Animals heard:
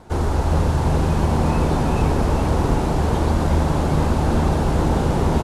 Canada Goose, Tufted Titmouse